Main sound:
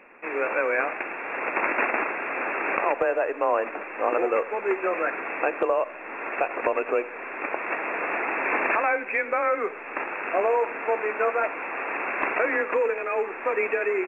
speech